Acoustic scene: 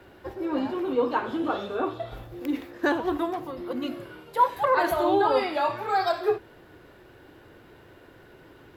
crowded indoor